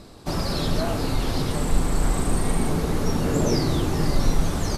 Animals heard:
Rufous-collared Sparrow, Yellow-faced Grassquit